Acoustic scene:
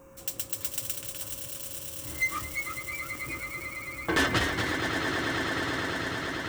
kitchen